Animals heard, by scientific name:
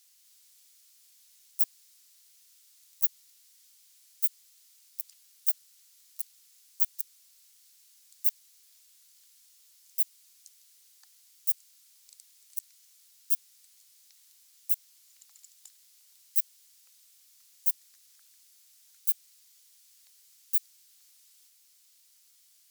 Phaneroptera falcata